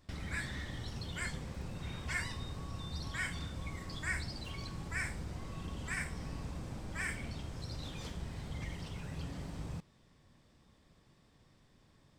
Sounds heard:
bird, wild animals, animal